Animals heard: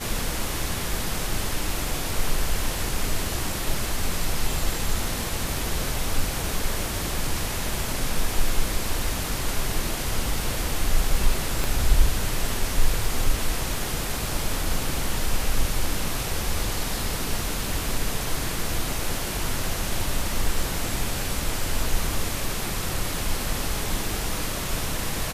Golden-crowned Kinglet